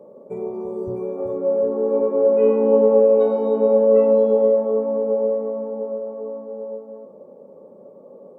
lost in love
Very dramatic "ethereal" moment.. maybe love!
Made with Reason!
cinematic, film, atmosfera, movie, dramatic, atmos